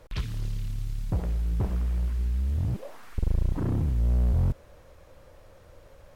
res out 12
In the pack increasing sequence number corresponds to increasing overall feedback gain.
automaton, chaos, computer-generated, feedback-system, neural-oscillator, synth